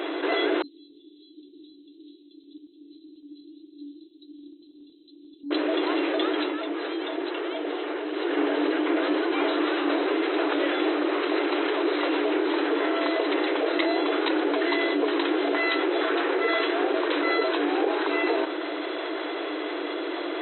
Government protest in Reykjavik Iceland at parliament building in Autumn 2010. It was a lively protest.
field-recording, yelling, protest, city, chanting, mob, government, square, crisis, recording, iceland, reykjavik, riot, parliament, chaos, march, people, social, gathering, bang, icesave